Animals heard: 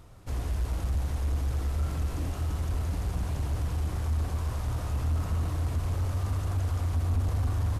Canada Goose